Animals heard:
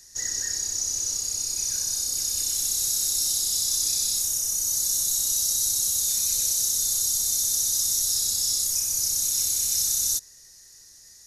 Black-faced Antthrush, Buff-breasted Wren, Buff-throated Woodcreeper, Striped Woodcreeper